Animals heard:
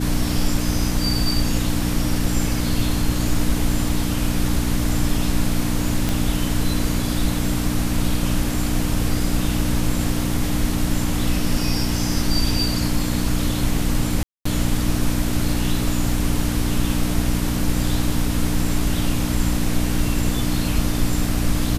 Black-throated Green Warbler, Golden-crowned Kinglet, Hermit Thrush, Red-eyed Vireo